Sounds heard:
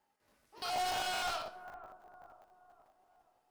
livestock and farm animals and working animals, animal